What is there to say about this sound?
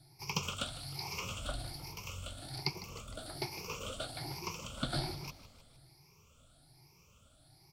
a machine that crushes all the garden waste(mostly logs and twigs and plants) at the garbage disposal in Hilversum, the Netherlands
wood, twiggs, snapping, machine, crunched